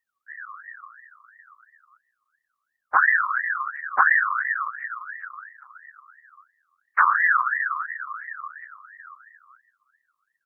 Synthesized sound of distant explosions.